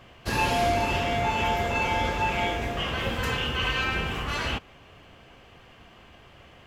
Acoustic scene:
subway station